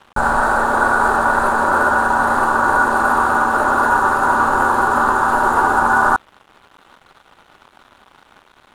Electric trailer jack sounds like an electric winch, lift or door actuator